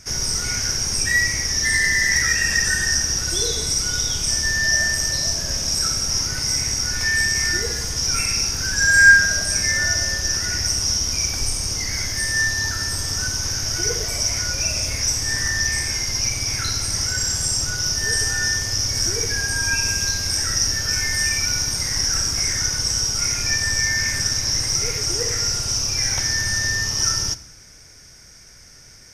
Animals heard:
Amazonian Motmot, Black-faced Antthrush, Cinereous Tinamou, Hauxwell's Thrush, Little Tinamou, Plumbeous Pigeon, White-throated Toucan